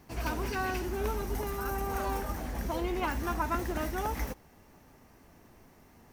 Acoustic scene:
park